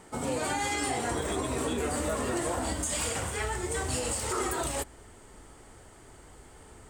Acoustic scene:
restaurant